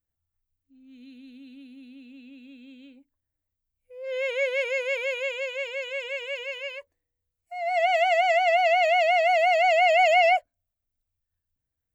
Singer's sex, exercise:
female, long tones